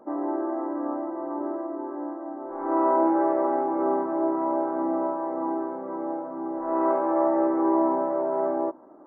Some reverb soaked chords
chords, distant, strumed